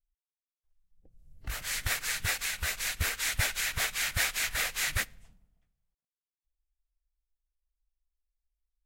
brushing carpet
cleaning, house, housework